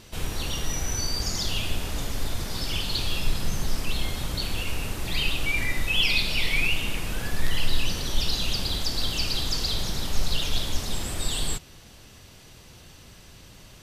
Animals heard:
Black-and-white Warbler, Black-throated Green Warbler, Ovenbird, Red-eyed Vireo, Rose-breasted Grosbeak, Wood Thrush